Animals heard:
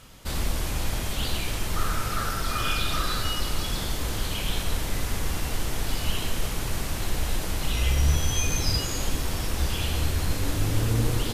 American Crow, Black-throated Green Warbler, Hermit Thrush, Ovenbird, Red-eyed Vireo